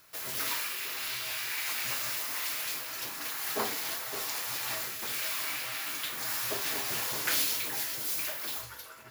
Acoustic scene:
restroom